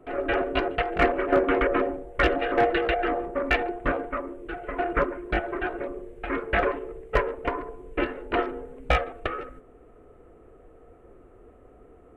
antique metal votive holder1(2-1 mixdown)
An earlier sound of me hitting an antique votive holder
was modified(see tagline). When I re-processed the sound
I stretched the sample out and gave it more re-verb while
also lowering the pitch.
banging, hit, bang, metallic, muted-cymbals, cowbells